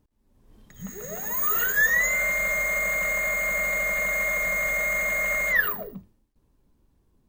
Electric skateboard
machine, skateboard